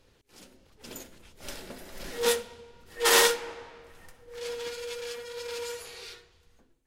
Metal squeaking chair
The sound of a metal chair/ short steps screeching around the ground. I leaned my weight on it and pushed down and forwards to get a good loud friction sound as the metal wheels scraped against concrete.